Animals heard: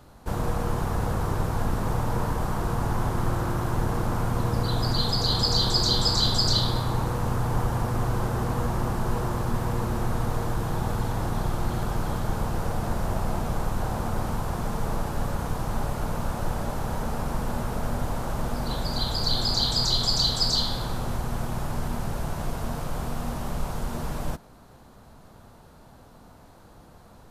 Ovenbird